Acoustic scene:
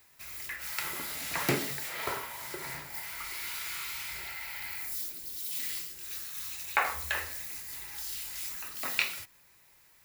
restroom